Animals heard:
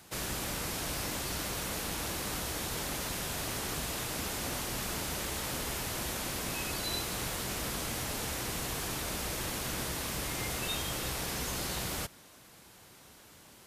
Hermit Thrush, Magnolia Warbler